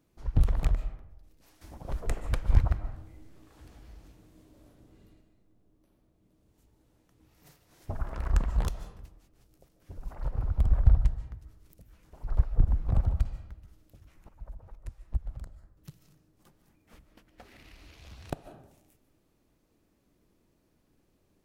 Flipping Pages
book, Flipping, a, pages